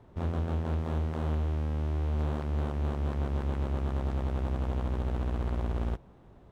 make noise 0-coast sound